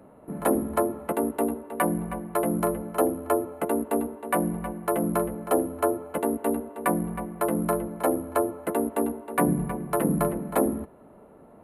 An Unbreakable Glass Car!
House, Jazzy